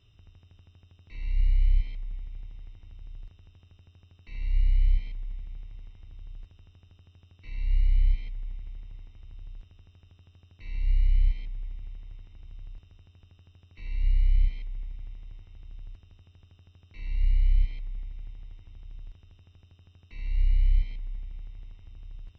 Alarm sound 15
A futuristic alarm sound